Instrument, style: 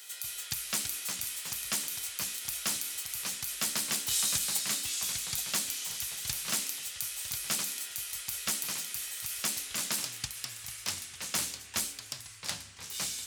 drum kit, jazz